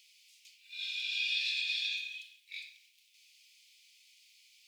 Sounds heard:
livestock and farm animals and working animals, animal